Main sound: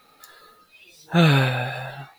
sigh